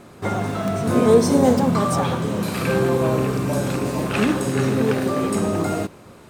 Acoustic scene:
cafe